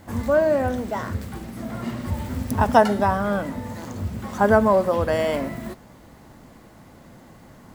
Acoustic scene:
restaurant